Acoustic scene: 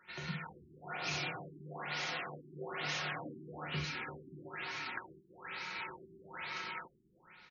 restroom